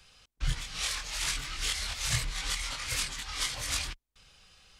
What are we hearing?
metallic paper torn backwards
backwards, paper, torn